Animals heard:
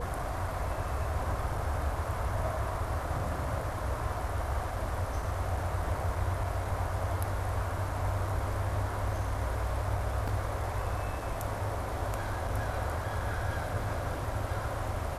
American Crow